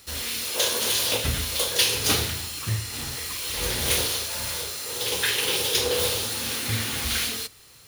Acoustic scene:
restroom